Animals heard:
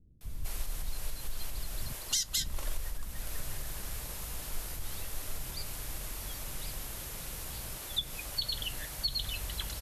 Hawaii Amakihi